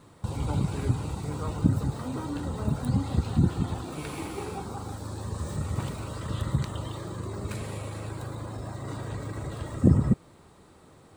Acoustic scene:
residential area